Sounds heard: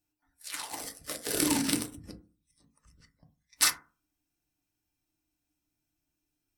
packing tape and duct tape, domestic sounds and home sounds